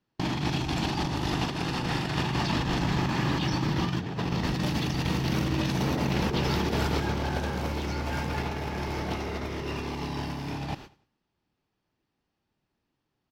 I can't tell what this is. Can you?
A typical recording of what usually happens during a quiet and hot afternoon at a neighborhood far away from the heart of the city of Puerto Princesa, Palawan.
neighborhood, suburban, vehicles, ambience